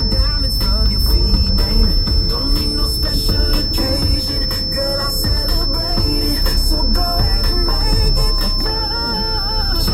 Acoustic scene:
car